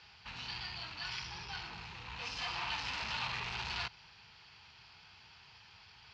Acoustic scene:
restaurant